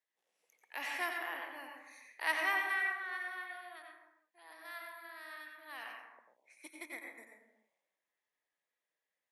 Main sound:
laughter